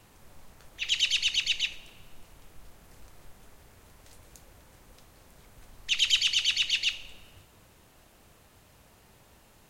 American Robin (Turdus migratorius) alarm call.